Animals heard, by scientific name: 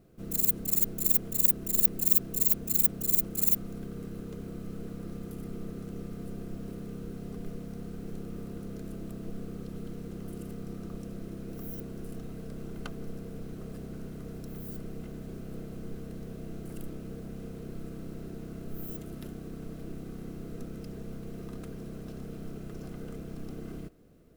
Broughtonia domogledi